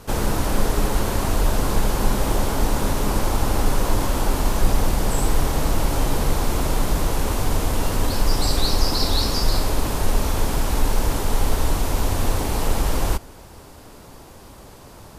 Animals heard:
Common Yellowthroat